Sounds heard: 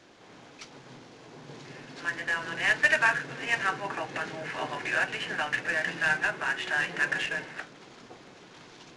train, human voice, rail transport, vehicle